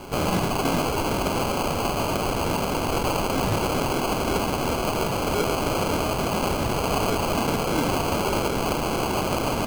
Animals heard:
Golden-crowned Kinglet, Mountain Chickadee, Western Tanager, Yellow-rumped Warbler